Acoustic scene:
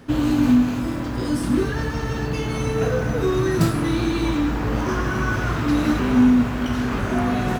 cafe